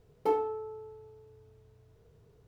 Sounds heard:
plucked string instrument, musical instrument, music